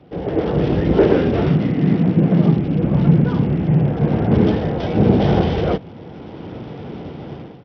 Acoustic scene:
subway